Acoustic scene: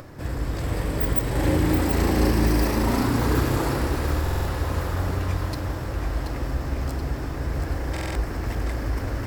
street